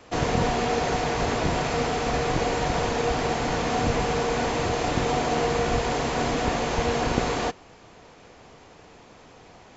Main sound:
fan